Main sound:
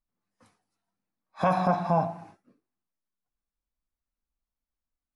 laughter